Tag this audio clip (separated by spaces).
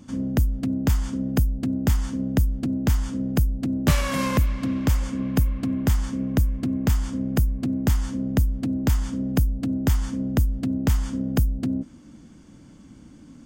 Hit LeAd techno Kick bounce Reason house music Punch pan